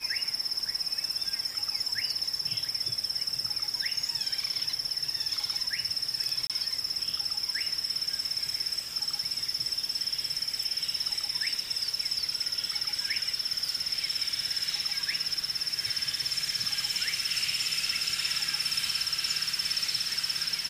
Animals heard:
Slate-colored Boubou